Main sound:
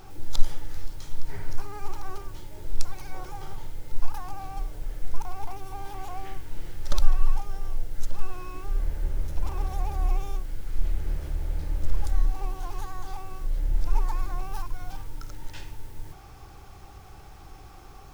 mosquito